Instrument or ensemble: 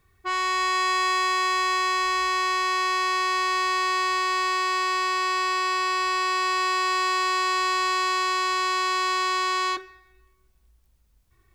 accordion